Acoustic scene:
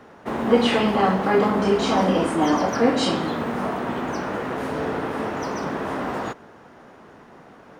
subway station